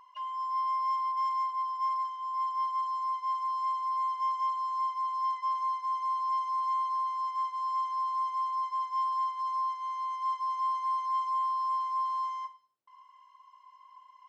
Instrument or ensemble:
baroque alto recorder